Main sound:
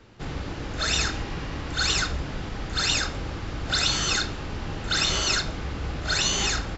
slide rail